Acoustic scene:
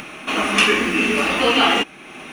crowded indoor